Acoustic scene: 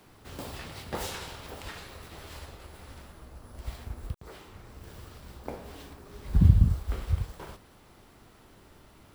elevator